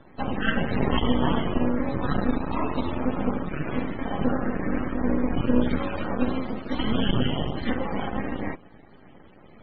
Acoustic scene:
cafe